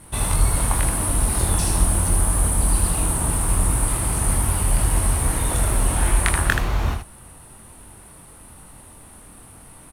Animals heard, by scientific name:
Okanagana rimosa